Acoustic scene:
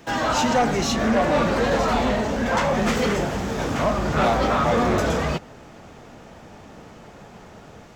crowded indoor